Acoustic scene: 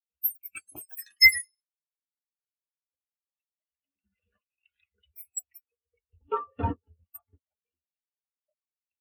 kitchen